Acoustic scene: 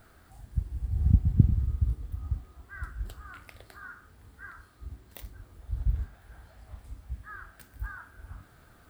park